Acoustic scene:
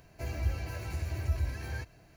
car